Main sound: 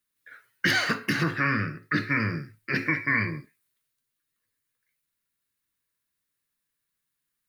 throat clearing